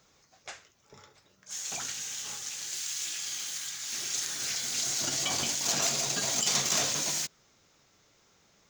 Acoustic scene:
kitchen